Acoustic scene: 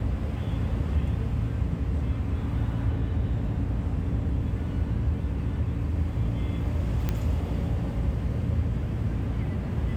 bus